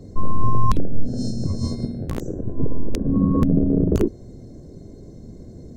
A couple of variations that began with simply feeding back the various modules in Gleetchlab upon themselves. There is no external output but there is some Reaktor effects for good measure.
noise, gleetchlab